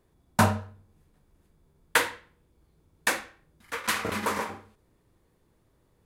Gallon bucket being hit with a drumstick. Microphone used was a zoom H4n portable recorder in stereo.
city, field-recording